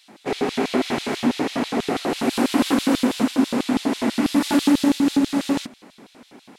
trein aankomst 2021
field-recording on a railway platform in 2021 in Belgium. A train is arriving, it glides on the tracks, brakes and comes to a standstill.
railroad, rail-road, rail, platform, stopping, arriving, field-recording, railway, iron, ride, vibrations, track, train-station, rail-way, glide, train, trains, electric-train, slide, train-track, station, brakes, stop, wheels, passenger-train, riding